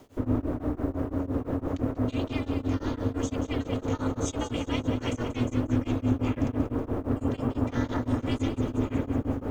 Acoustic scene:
car